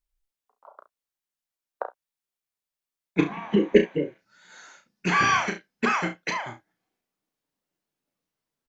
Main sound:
cough